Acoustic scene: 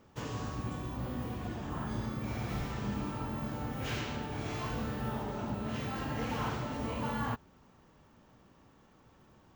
crowded indoor